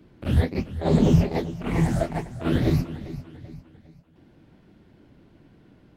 THE REAL VIRUS 11 - VOCOLOOPY - E1
A rhythmic loop with vocal synth artifacts. All done on my Virus TI. Sequencing done within Cubase 5, audio editing within Wavelab 6.
loop, multisample, vocal, vocoded